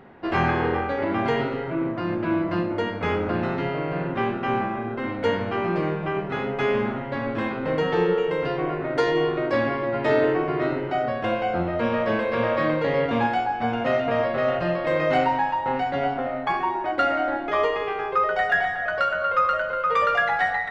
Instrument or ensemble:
solo piano